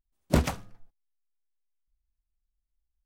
Some kind of game sound, i figured it can be used when trying to click on a menu option that is unavalable.
computer, game, interface, denied